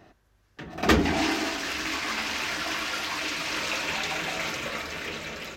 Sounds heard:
toilet flushing